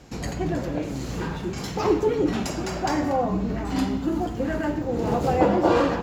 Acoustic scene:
restaurant